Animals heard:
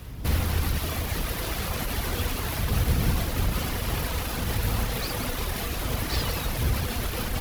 Hawaii Amakihi